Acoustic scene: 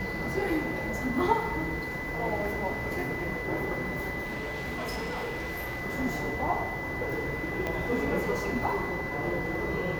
subway station